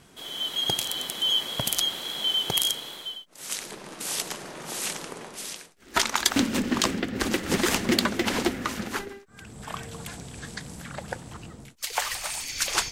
POYARD BERTRAND 2018 2019 Steps
STEPS
It’s a lot of type of walking. Behind I put different song atmosphere to create different universe in one song. The work isn't in the transformation of the different sound but more in the composition and transition.
Descriptif selon la typologie de Schaeffer
Masse : Cannelés
Timbre harmonique : Discret divers
Grain : rugueux
Allure :
Dynamique : douce et graduelle
Profil mélodique : scalair
Profil de masse : calibré
atmosphere, resist, steps, beach, ambience, forest